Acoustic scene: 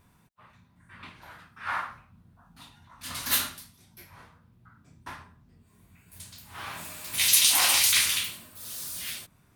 restroom